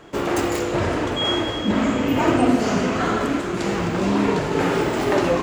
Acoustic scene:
subway station